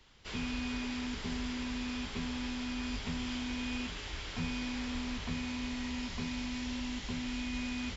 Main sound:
slide rail